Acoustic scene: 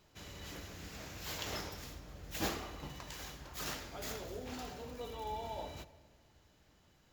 residential area